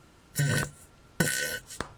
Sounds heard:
fart